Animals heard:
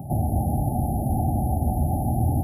Red-bellied Woodpecker